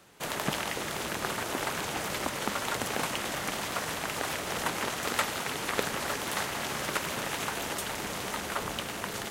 First thunderstorm arrived with hail in 20th of May 2015, in the evening Pécel, Hungary. Recorded by SONY ICD-UX512.